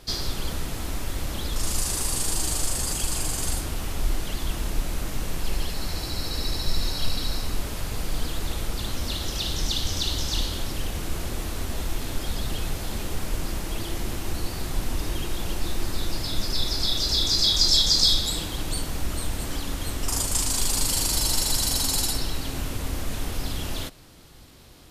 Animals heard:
Ovenbird, Pine Warbler, Red Squirrel, Red-eyed Vireo